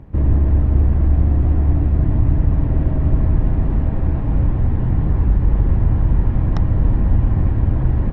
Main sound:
car